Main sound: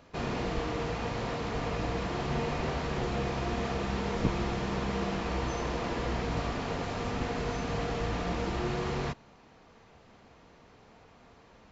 fan